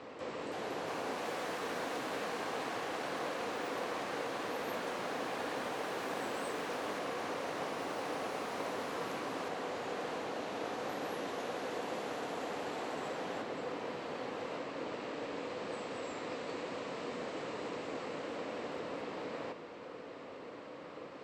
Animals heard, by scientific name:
Metrioptera brachyptera